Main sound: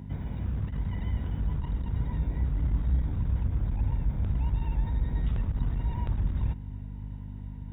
mosquito